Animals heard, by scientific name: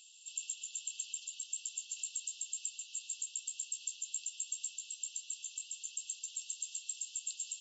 Decticus albifrons